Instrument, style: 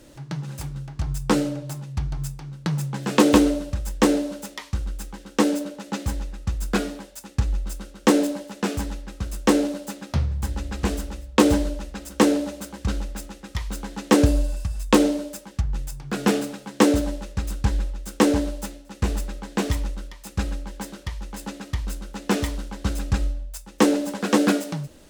drum kit, rock